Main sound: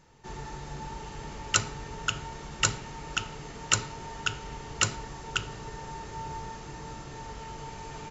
valve